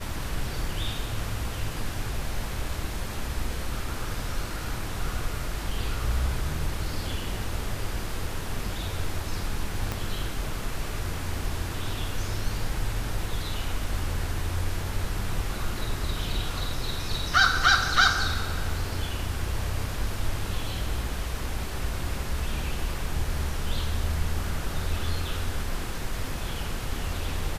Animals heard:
American Crow, American Goldfinch, Ovenbird, Red-eyed Vireo